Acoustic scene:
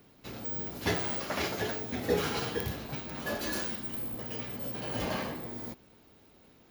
cafe